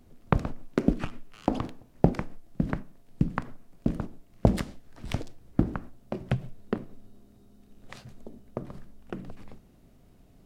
footsteps dress shoes 01
Walking around my apartment in a pair of old leather dress shoes I inherited from my grandfather. Recorded with Rode NTG-2 mic into Zoom H4 and edited with Spark XL.
feet, floor, foley, hardwood, shoes, steps, walk